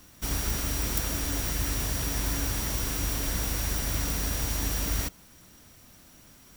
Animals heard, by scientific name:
Poecilimon superbus